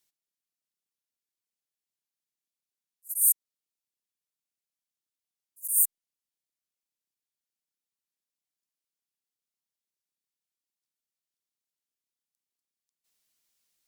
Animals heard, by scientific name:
Synephippius obvius